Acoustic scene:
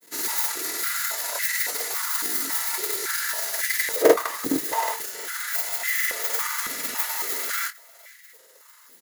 kitchen